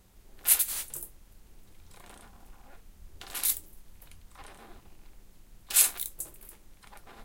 Simple plastic manual water sprayer, close, Zoom H4n
water, liquid, spray